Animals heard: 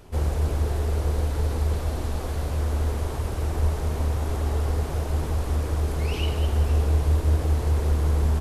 Great Crested Flycatcher